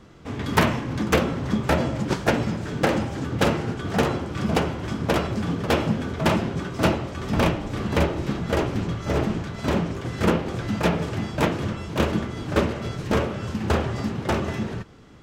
Government protest in Reykjavik Iceland at parliament building in Autumn 2010. It was a lively protest.
field-recording, yelling, protest, city, chanting, mob, government, square, crisis, recording, iceland, reykjavik, riot, parliament, chaos, march, people, social, gathering, bang, icesave